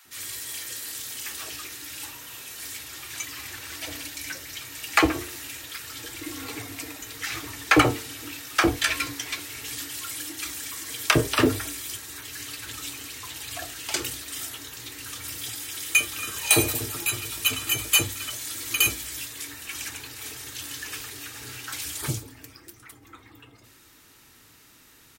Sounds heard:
cutlery dishes, running water